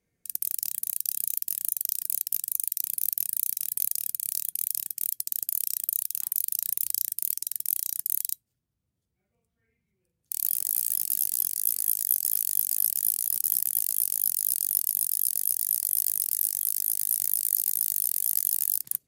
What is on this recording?
machine sound 1 01
A recording of an electric razor my friend and I made for an audio post project